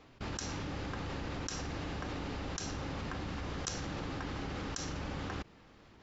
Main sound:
valve